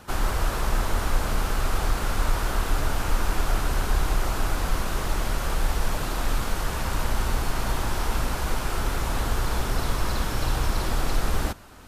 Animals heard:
Black-throated Green Warbler, Ovenbird